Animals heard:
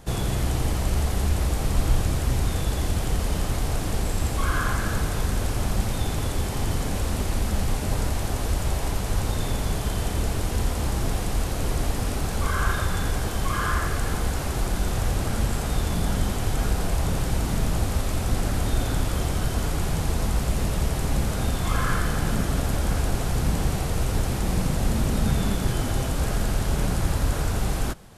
Black-capped Chickadee, Red-bellied Woodpecker